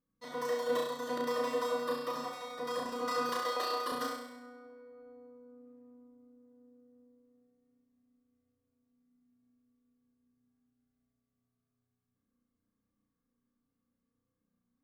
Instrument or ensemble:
dan tranh